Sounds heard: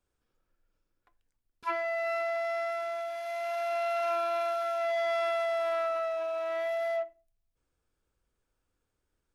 wind instrument and woodwind instrument, musical instrument, music